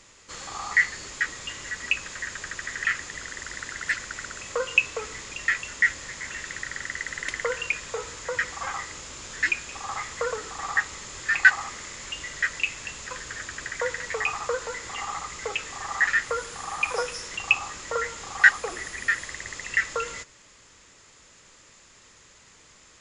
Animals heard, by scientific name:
Boana faber, Boana prasina, Elachistocleis bicolor, Sphaenorhynchus surdus